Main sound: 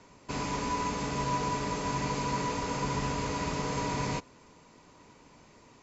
pump